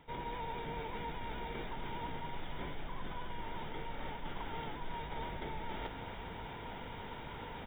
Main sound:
mosquito